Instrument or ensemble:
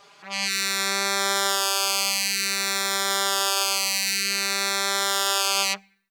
trumpet in c